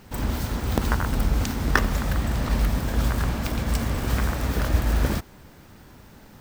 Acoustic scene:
street